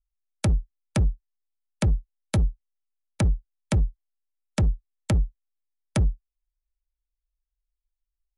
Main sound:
drums